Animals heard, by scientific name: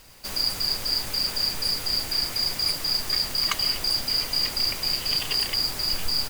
Parnassiana tymphrestos